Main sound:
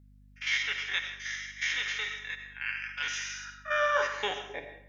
laughter